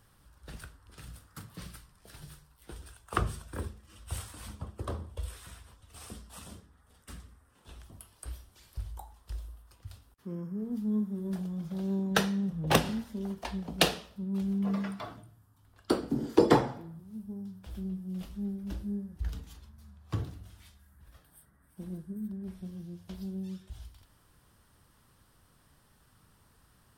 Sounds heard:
cutlery dishes, footsteps, light switch